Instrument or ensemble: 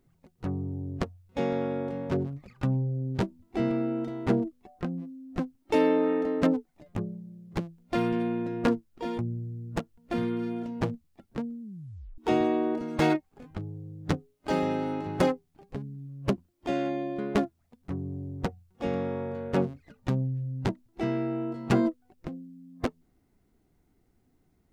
acoustic guitar